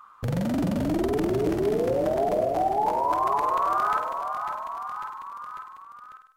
Alternate sine wave created and processed with Sampled freeware and then mastered in CoolEdit96. Mono sample stage nine. This is an extremely controversial sound. I cannot comment on it at this time.